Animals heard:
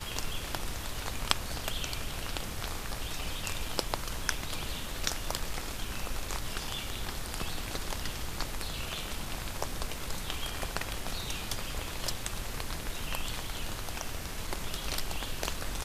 Red-eyed Vireo